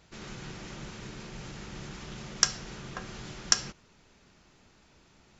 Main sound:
valve